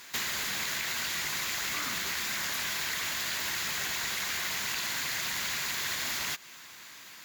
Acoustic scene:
park